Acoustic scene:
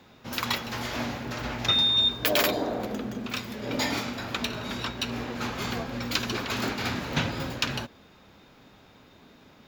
restaurant